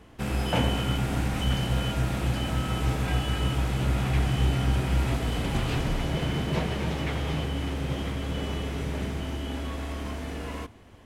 Construction Site
air-brakes, ambiance, city, construction-site, field-recording, reversing, Truck, unloading, workers-voices